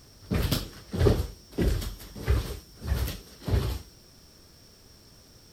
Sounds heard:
footsteps